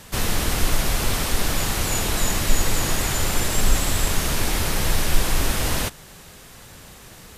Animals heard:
Golden-crowned Kinglet